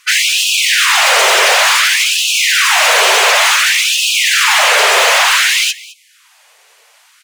Sluice of the "Canal du Midi" ORTF
A close up, quite agressive sound of a sluice flowing at maximum. Recorded at the Canal du Midi, Moissac, France, with a Nagra LB and 2 BeyerDynamic MC930 (ORTF).
field-recording, waterfall, flow, MC930, nature, Nagra, close-up, river, stream, water, LB